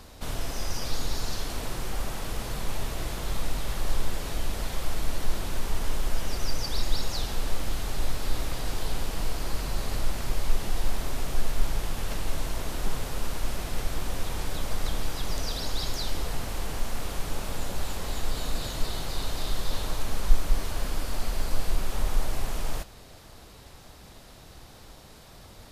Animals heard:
Black-and-white Warbler, Chestnut-sided Warbler, Ovenbird